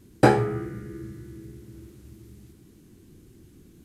samples in this pack are "percussion"-hits i recorded in a free session, recorded with the built-in mic of the powerbook
hit, piano, string, unprocessed